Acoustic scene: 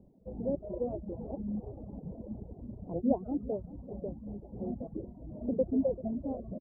restaurant